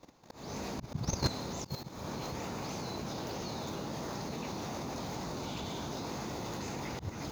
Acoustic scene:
park